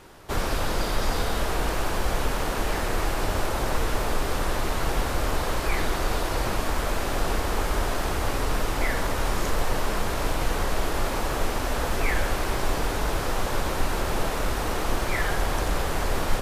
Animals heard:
Ovenbird, Veery